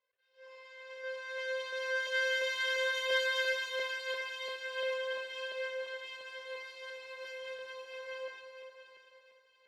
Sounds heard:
bowed string instrument, musical instrument, music